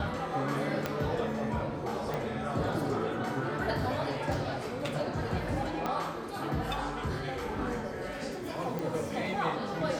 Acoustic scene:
crowded indoor